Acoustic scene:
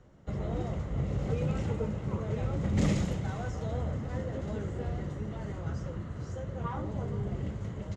bus